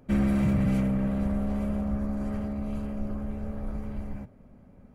snowmobile pass by medium speed semidistant